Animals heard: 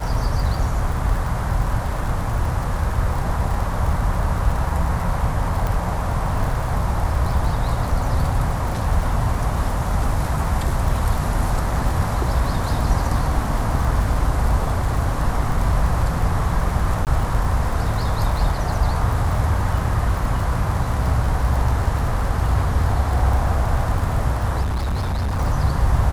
Yellow Warbler